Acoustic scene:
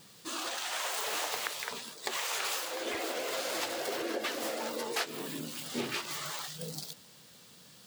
elevator